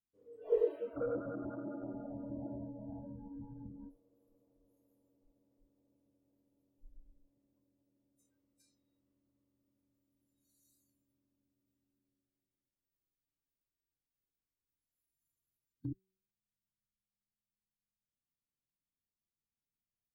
ghost gong
cool effect made by dragging a rubber tipped mallet across the gong, instead of striking it. Creates a soft eerie atmosphere.
gear: 2X AKG 451EB,2X RDL STM-2, Casio DA-1 DAT
gong, eerie, metal, sound, ghostly, percussion, effect